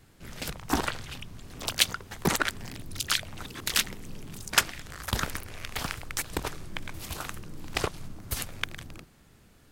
boots water step creaky dirt gravel
Walking in a puddle
boots, creaky, dirt, foley, footsteps, gravel, step, walk, walking, water